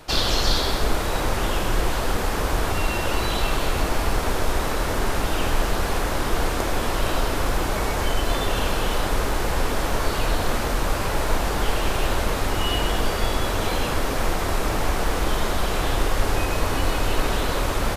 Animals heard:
Hermit Thrush, Ovenbird